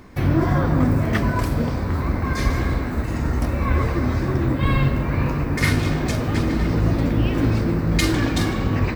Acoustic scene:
park